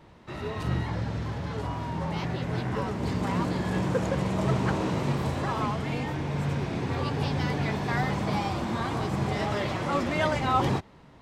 Sound from within crowd watching the "Ride in a Monster Truck" exhibition, with sparse dialogue as truck moves around, roaring and fading in and out.